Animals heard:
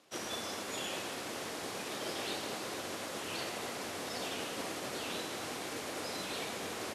Red-eyed Vireo, Song Sparrow